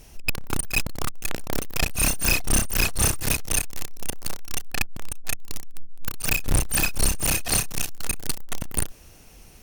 There's been a breach in the hackframe. Prepare to launch diagnostic security mi55iles.
abstract, breach, buzz, click, crunchy, diagnostics, digital, distorted, droid, electric, electronic, fold, future, generate, glitch, glitchmachine, hack, interface, machine, noise, robobrain, robotic, sci-fi, sfx, sound-design, sounddesign, sound-effect, soundeffect, strange, telemetry